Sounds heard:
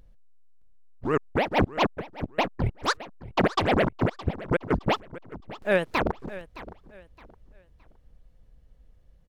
scratching (performance technique), musical instrument, music